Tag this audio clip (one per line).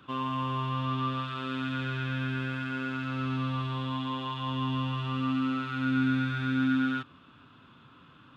collab-1
multi-osc
Reason
synth
thor